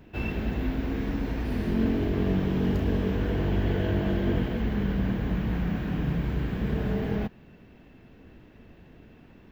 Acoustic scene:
street